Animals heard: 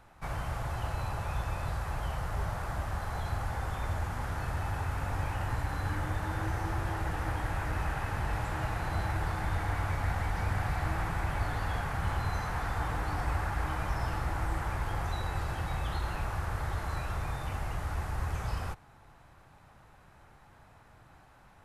Black-capped Chickadee